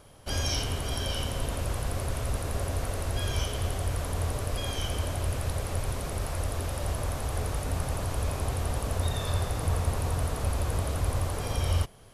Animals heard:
Blue Jay